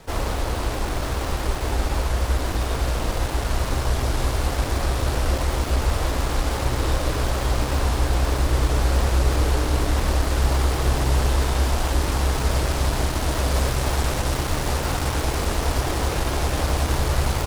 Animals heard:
Black-capped Chickadee